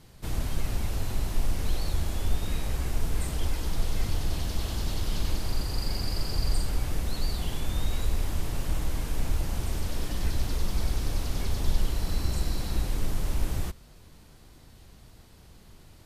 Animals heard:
Chipping Sparrow, Eastern Wood pewee, Hermit Thrush, Pine Warbler, Red-breasted Nuthatch, Unknown